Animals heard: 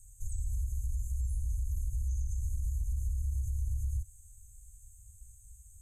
Gray Catbird